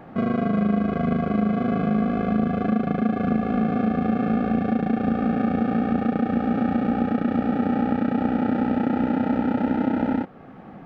cool casio sk-1 effect when you hit the loop set button after pressing and holding a key... vibrato should be on and use a sample (no preset)
casio, loop, sk1, sound-effect, vibrato